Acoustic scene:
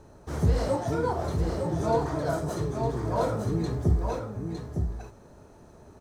cafe